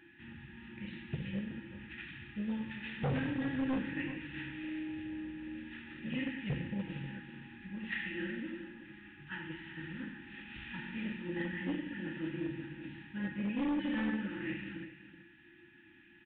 Sound of a yoga lesson in a small gym
chill-out, gym, relax, yoga